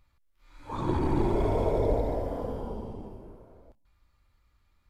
This monster sound is more of a roar or snarl. It's really just me going, "grrrrrrr" and "Rarrrr!" and all kinds of other annoying noises! Then I run it through Audacity and lower the pitch on each one three or four steps, slap on some gverb, and overlap them. The deeper sounds also get about a 50% bass boost. To give it a breathy sound, I also made some hissing-cat noises into the mic. (Ever think that we sound-editing buffs must look pretty ridiculous sitting at a computer making these noises?)
growl, horror, monster, roar, snarl